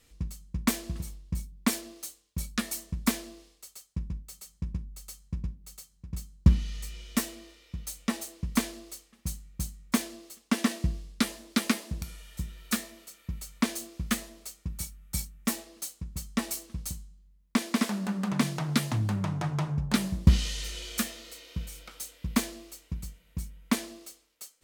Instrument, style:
drum kit, rock